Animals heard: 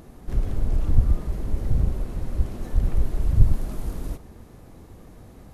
Canada Goose